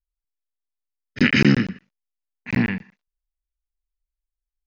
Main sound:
throat clearing